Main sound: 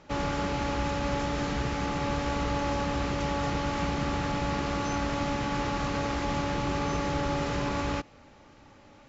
fan